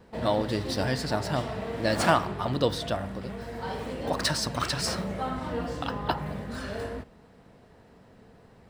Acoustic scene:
cafe